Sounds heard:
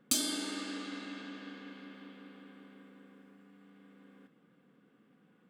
crash cymbal, cymbal, percussion, musical instrument, music